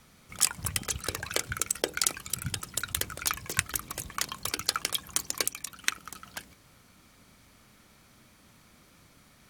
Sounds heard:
drip, liquid